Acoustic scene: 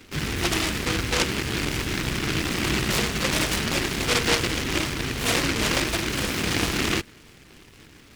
subway